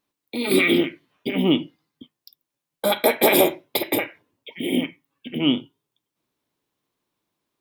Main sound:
throat clearing